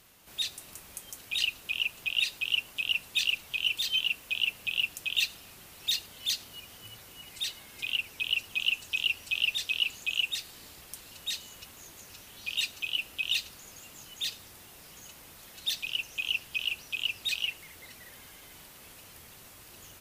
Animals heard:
Village Weaver, Yellow-breasted Apalis